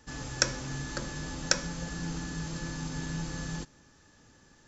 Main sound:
valve